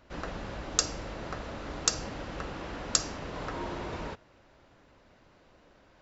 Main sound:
valve